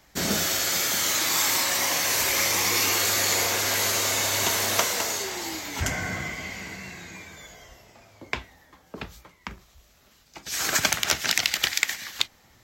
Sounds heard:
footsteps, vacuum cleaner